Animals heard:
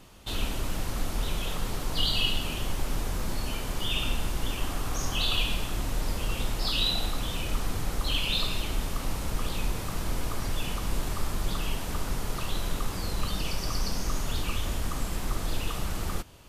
Black-capped Chickadee, Black-throated Blue Warbler, Blackburnian Warbler, Red-eyed Vireo